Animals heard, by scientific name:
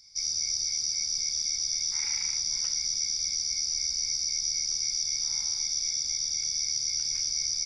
Boana albopunctata